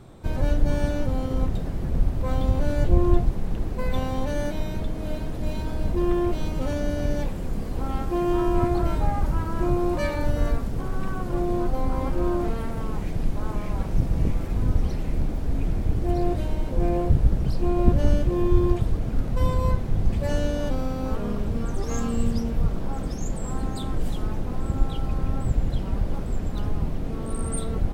poorly recorded (phone) musicians playing / practicing sax&trumpet during the lockdown / freejazz mood in Toulouse (FR)